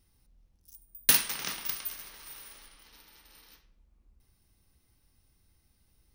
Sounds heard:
coin (dropping), domestic sounds and home sounds